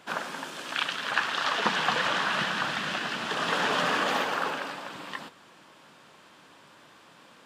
Close recording of medium-sized waves washing up onto a stony beach. The stones create a very distinctive sound when the waves wash up onto them. Windy weather. Withernsea Beach, East Yorkshire 28 May 2015. Recorded with a 5th generation iPod touch.